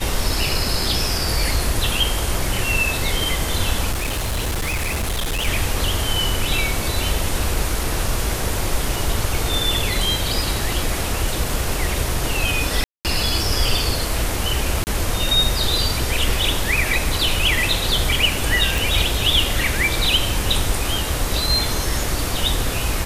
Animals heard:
Black-headed Grosbeak, Hermit Thrush, Orange-crowned Warbler